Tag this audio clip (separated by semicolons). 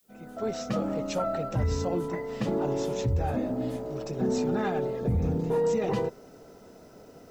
hop; jazz; lo-fi; lofi